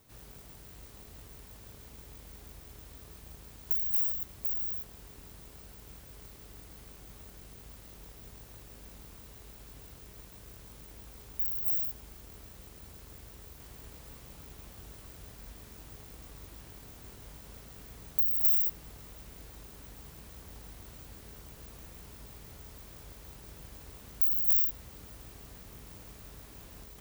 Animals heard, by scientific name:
Isophya modestior